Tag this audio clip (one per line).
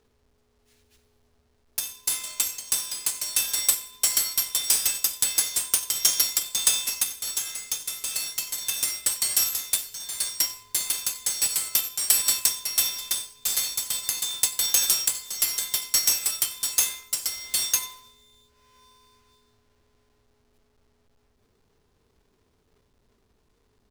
Brazil
Forro
Percussion
rotating
stereo
Triangulo